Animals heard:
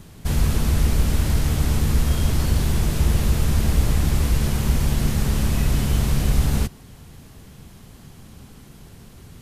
Hermit Thrush